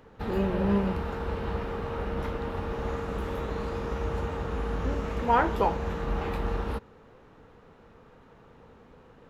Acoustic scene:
restaurant